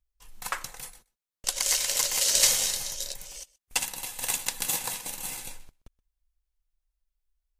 Dumping paper clips out on a desk
Five different takes! Hopefully one of them works for you!
office-supplies, desk, paperclips, paper-clips